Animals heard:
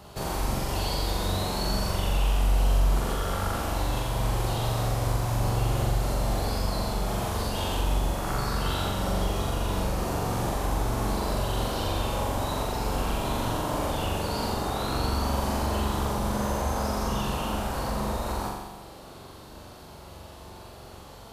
Black-capped Chickadee, Black-throated Green Warbler, Downy Woodpecker, Eastern Wood pewee, Red-eyed Vireo